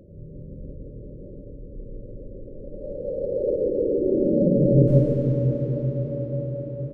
Presence - Sci-fi
A sci-fi like sound effect, made for a feeling of
fear washing over someone. Could be from something looking
back at you, or maybe something passing by you etc...
Created from a heavily editing recording of the
wall gas heater in my home.
This sound, as well as everything else I have uploaded here,
is completely free for anyone to use.
You may use this in ANY project, whether it be
commercial, or not.
although that would be appreciated.
You may use any of my sounds however you please.
I hope they are useful.
creature, eerie, effect, efx, fear, free, fx, lurk, pass, pass-by, presense, sci-fi, sense, sfx, sound-design, sound-effect, spooky, travel, watch, watching